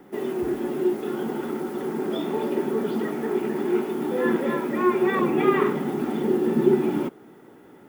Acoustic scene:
park